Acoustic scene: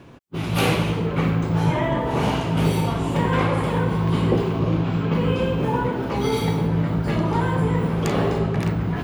cafe